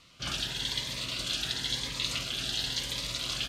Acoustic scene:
kitchen